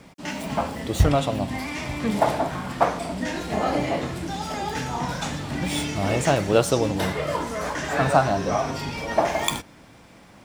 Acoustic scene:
restaurant